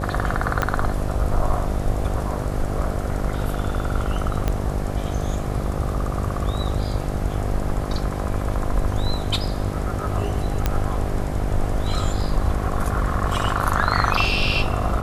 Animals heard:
Common Grackle, Eastern Phoebe, Red-winged Blackbird, unidentified bird